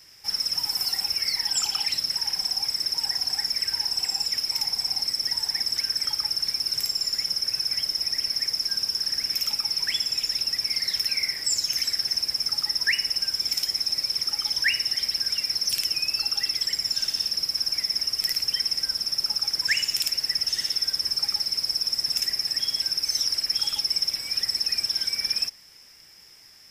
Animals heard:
Slate-colored Boubou, White Helmetshrike